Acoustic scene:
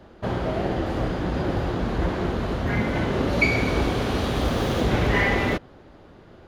subway station